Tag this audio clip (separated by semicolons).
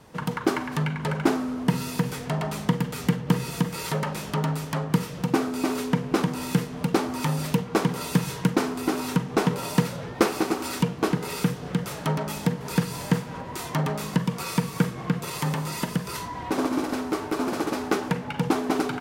production; beats; drums; Washington; dc; gogo; drummer; beat; bucket; drum